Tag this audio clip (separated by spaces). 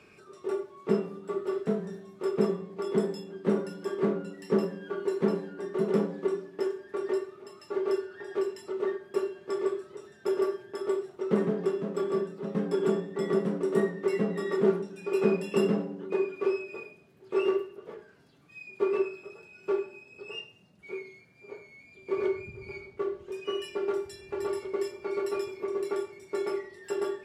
zoom sanja japan flute drum asakusa percussion matsuri field-recording tokyo street traditional japanese music h4 festival